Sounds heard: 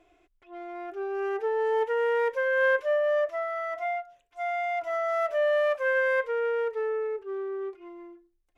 wind instrument and woodwind instrument, musical instrument, music